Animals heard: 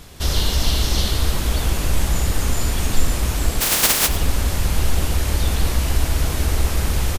Blackburnian Warbler, Ovenbird, Red-eyed Vireo